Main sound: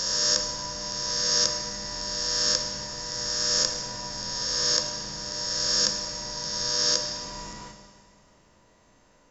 valve